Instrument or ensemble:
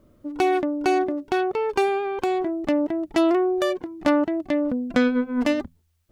acoustic guitar